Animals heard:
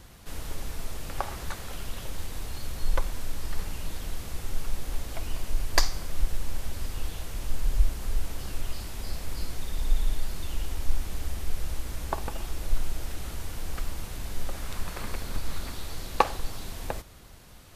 Ovenbird, Red-eyed Vireo, Song Sparrow